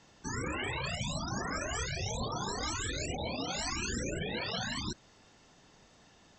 Coagula Science! 6 - Charging Bubbles
Synthetic sound.
Made in Coagula.